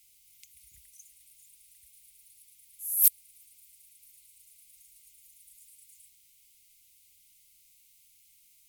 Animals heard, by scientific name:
Poecilimon affinis